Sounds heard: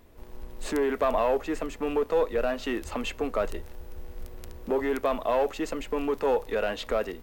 crackle